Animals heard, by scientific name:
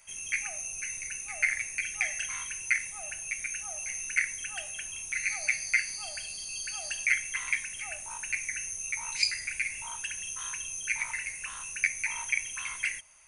Dendropsophus minutus, Elachistocleis matogrosso, Leptodactylus podicipinus, Physalaemus cuvieri, Pithecopus azureus, Scinax fuscovarius